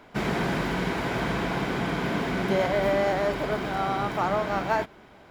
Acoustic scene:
subway station